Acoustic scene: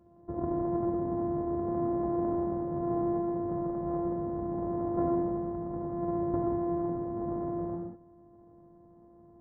cafe